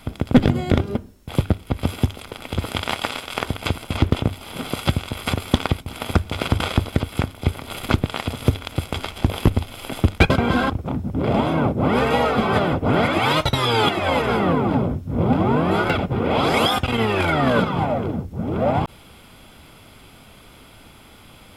scratch "record player"